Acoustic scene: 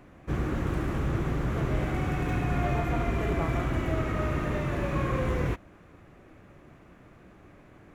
subway